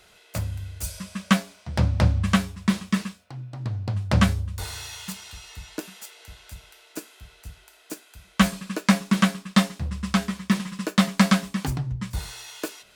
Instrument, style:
drum kit, latin